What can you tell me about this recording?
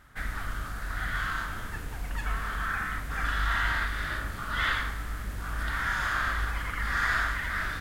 Recorded near the "sleeping-trees" of them crows in Kenmore / Perthshire. Sony TCD-D7 DAT recorder and Soundman OKM microphones. A bit like the Birds from Hitchcock.
binaural, pertshire, crows, scotland, kenmore, field-recording, spooky, the-birds, hitchcock